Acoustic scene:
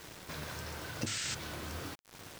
residential area